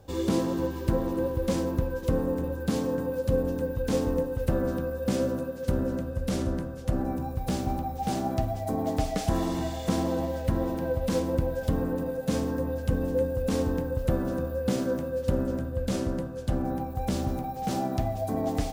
Casual Loop #1
A calm piano loop suitable as music for video clips, or anything you like really.